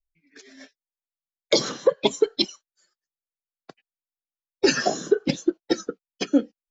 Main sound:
cough